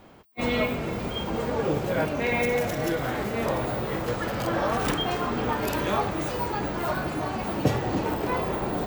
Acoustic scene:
cafe